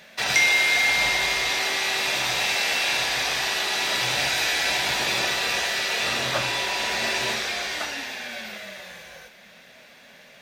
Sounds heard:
phone ringing, vacuum cleaner